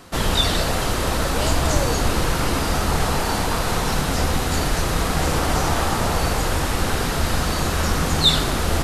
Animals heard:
Boat-billed Flycatcher